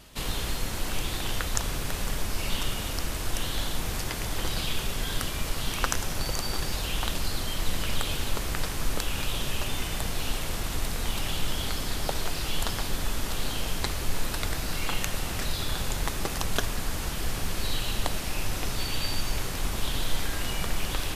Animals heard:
Black-throated Green Warbler, Ovenbird, Red-eyed Vireo